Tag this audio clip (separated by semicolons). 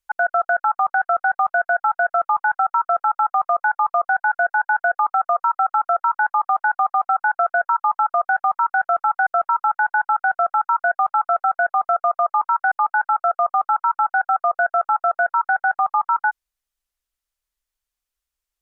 code; dtmf; number; pi